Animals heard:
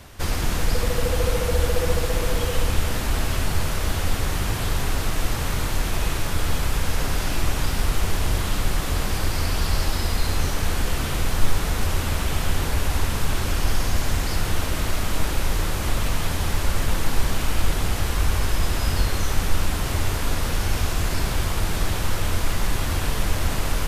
Black-throated Green Warbler, Northern Parula, Pine Warbler